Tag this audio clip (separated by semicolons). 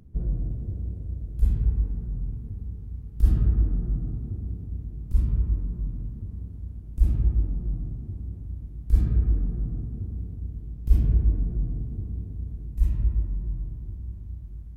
dinosaur; dinosaure; footstep; footsteps; pas; step; steps; walk; walking; walks